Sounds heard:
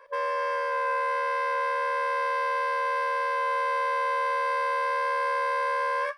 wind instrument and woodwind instrument, musical instrument, music